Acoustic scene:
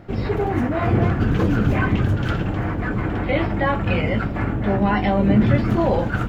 bus